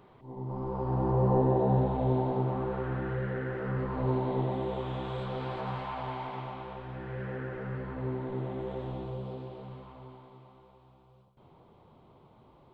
an ominous drone
drone, omenous